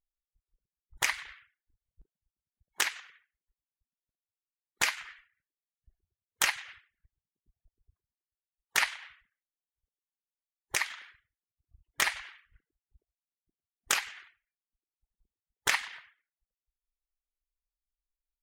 Whip Cracks Sound Pack
More whip cracks for you Western fanatics. Hope you like them, they do seem to sound pretty good in my opinion.
western, pop, snap